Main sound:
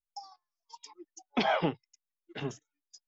cough